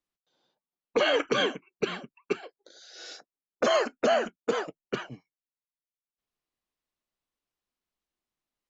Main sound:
cough